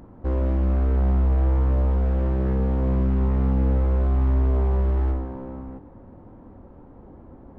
A synthesised cello sound - played and held at midi note 48 C - made in response to a request from user DarkSunlight.